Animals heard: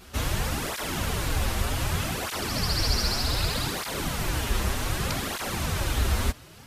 Pine Warbler